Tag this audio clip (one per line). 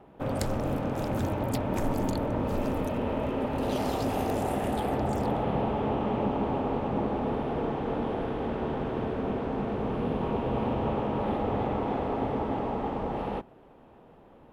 brains
flesh
gore
gross
horror
soundscape
spaghetti
squelch
sticky
zombie